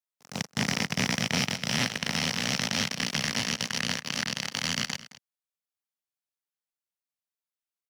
Creepy Shoe Sound
creepy, shoe